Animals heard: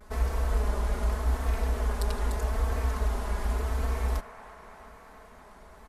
Mallard